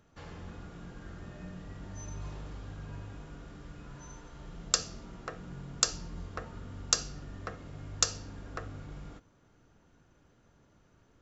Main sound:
valve